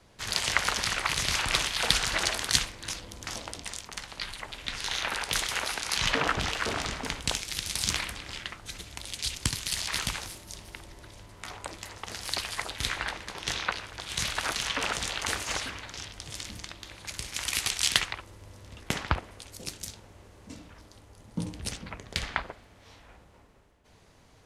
cauliflower compilation2
The cauliflower samples from the vegetable store sample pack were compiled in a one minute arrangement. Some pitch-alterations (mainly lowering randomly per track) were added in busses for the broader sounds. Furthermore a reverb to juicy it up.
vegetable, raunched, filth, processed, debris, dirth, horror, water